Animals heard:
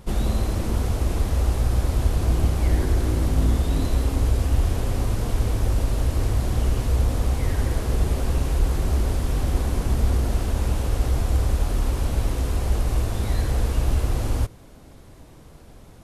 Eastern Wood-Pewee, Veery